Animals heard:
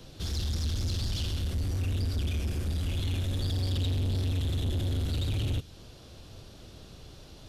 Hairy Woodpecker, Ovenbird, Red-eyed Vireo